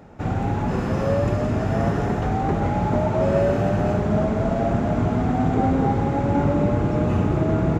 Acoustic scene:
subway